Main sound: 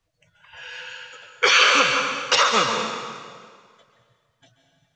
cough